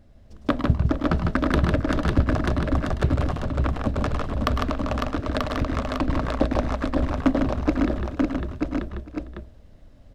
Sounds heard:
run